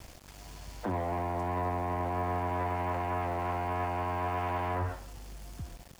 The scala of the Revheim brass lure.